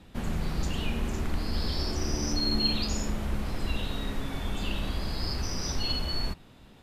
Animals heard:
Black-capped Chickadee, Black-throated Green Warbler, Hermit Thrush, Red-eyed Vireo